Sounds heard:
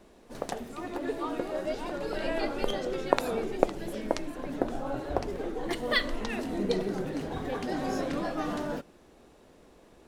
crowd, human group actions